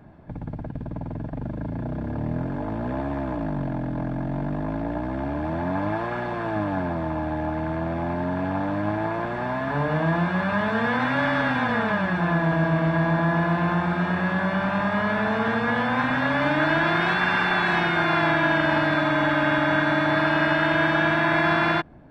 My first attempt to create engine noises. This is more of a sport car engine. Created with the help of Xoxos plugin Virtual Machine.
virtual-machine, noise, rev, engine, xoxos, acceleration